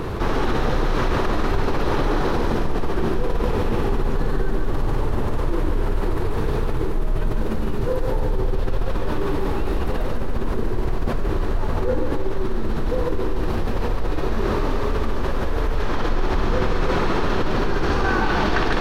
Hotel do Mar 2012-4
Hotel do Mar,Sesimbra, Portugal 19-Aug-2012 23:02, recorded with a Zoom H1, internal mic with standard windscreen.
Ambiance recording.
People are walking and talking and laughing in the promenade by the beach below my hotel room (approx 80-100m away).
Sound of sea waves and also the TVs from various rooms in the hotel.
night, sea, happy, laughing, Summer, ambiance, Portugal, August, night-walk, talking, Sesimbra, balcony, hotel, chatting, waves, distant